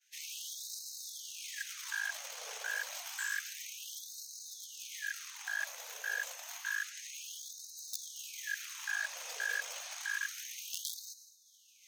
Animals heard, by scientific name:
Neocurtilla hexadactyla